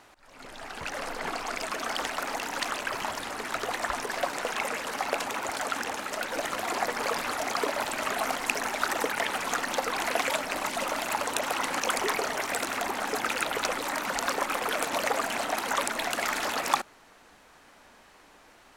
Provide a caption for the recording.
Water Stream-Flowing 06
A selection of nature sounds.
babbling, brook, creek, field-recording, flow, flowing, gurgle, liquid, nature, outdoors, stream, water, wet